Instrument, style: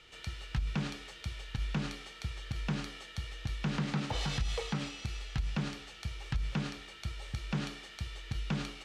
drum kit, jazz